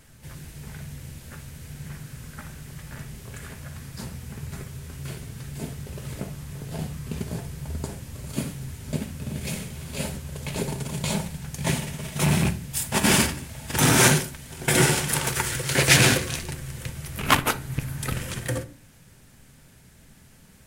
Winter afternoon footsteps in snow
It's me, walking in the snow towards the recorder. It's a winters afternoon in Denmark and we've just had a bit of snow again. The machinery from some farmers near by, is making an almost not noticeable low dronelike noise, in the background.
Recorded with a Sony HI-MD walkman MZ-NH1 minidisc recorder and a pair of binaural microphones. Edited in Audacity 1.3.4 beta